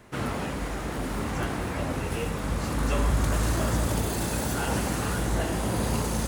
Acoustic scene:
street